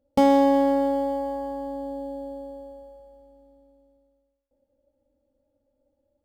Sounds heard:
acoustic guitar, guitar, plucked string instrument, musical instrument, music